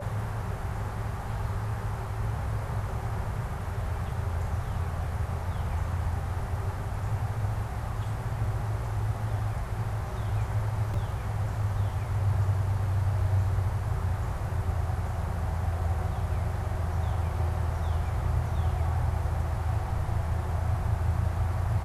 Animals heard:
Northern Cardinal